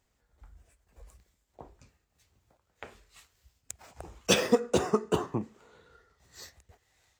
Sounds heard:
footsteps